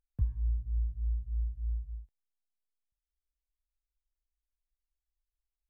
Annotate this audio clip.
808 double bass (21)A#
A, Note, BASS